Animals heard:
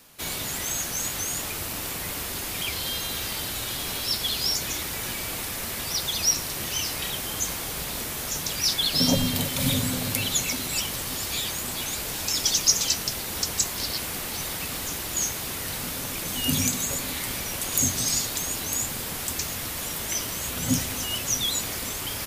Red-cheeked Cordonbleu, Speckled Mousebird